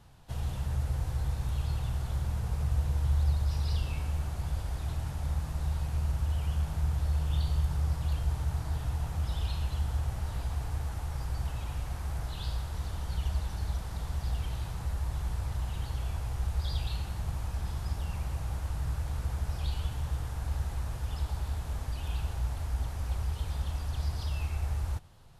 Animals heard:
Ovenbird, Red-eyed Vireo